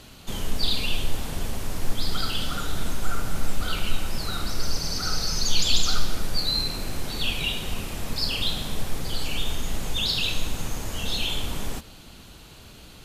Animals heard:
American Crow, Black-and-white Warbler, Black-throated Blue Warbler, Chestnut-sided Warbler, Red-eyed Vireo